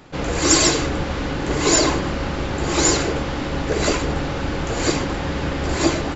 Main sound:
slide rail